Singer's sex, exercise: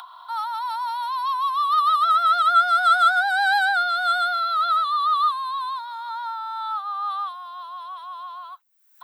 female, scales